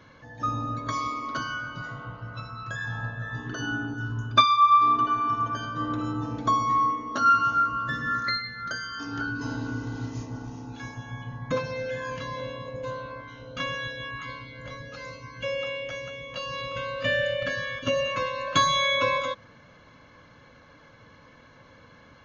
So my neighbor was given a piano and when he was driving it home it flipped out of the truck and shattered on the road. He gathered up the pieces and unloaded them behind my house. The piano guts or harp leaned up against a tree and tempted me for days. I took my minidisc recorder out one day and strummed the strings. This is a raw unedited recording which I hope to use for a composition someday. Enjoy!